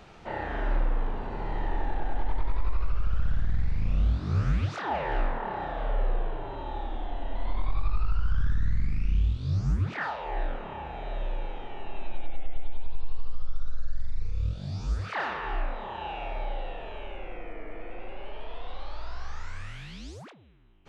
Alien Boomerang 01 Bassy
24_48-Some experimentation with various plugs produced this noise.
sound, drone, texture, experiment, synth, alien, design, bassy, synthesized